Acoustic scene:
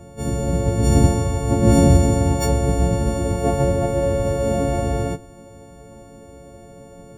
subway